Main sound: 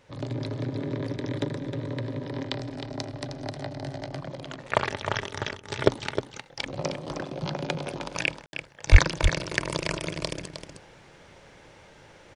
drip